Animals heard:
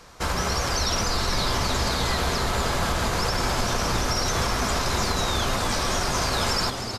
Rufous-collared Sparrow